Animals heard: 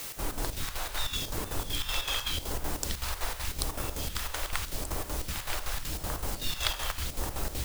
Black-throated Green Warbler, Blue Jay, Eastern Wood pewee, Rose-breasted Grosbeak